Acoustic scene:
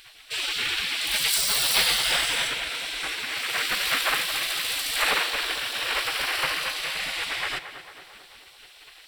residential area